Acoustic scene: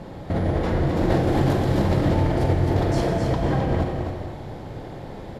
elevator